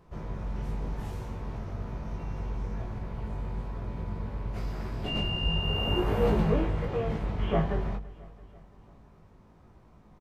Central Line to Ealing Broadway
Recording of the train from central London out West to Ealing. Includes the recorded announcements and closing-door chimes, and the noise of the rails. Ends as the train stops at Shepherd's Bush.
london, london-underground, subway, train